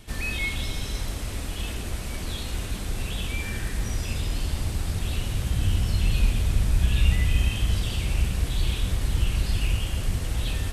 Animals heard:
Red-eyed Vireo, Wood Thrush